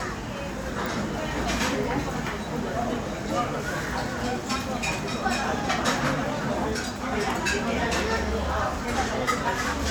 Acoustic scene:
restaurant